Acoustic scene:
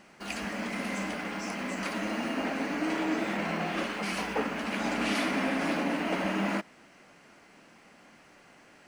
bus